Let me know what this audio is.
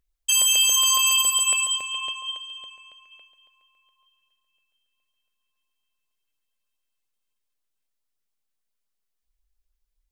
Christmas Bell 4
Xmas, bells, Christmas, Bell